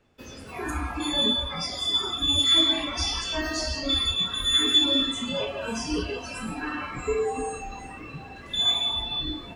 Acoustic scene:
subway station